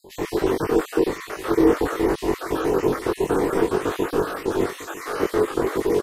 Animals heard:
Cedar Waxwing, Red-breasted Nuthatch